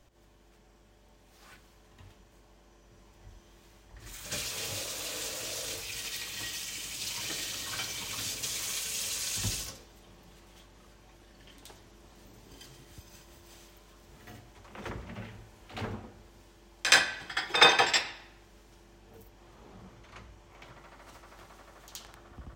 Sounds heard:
cutlery dishes, running water, wardrobe drawer open close